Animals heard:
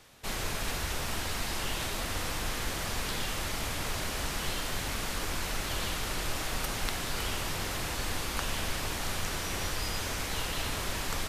Black-throated Green Warbler, Red-eyed Vireo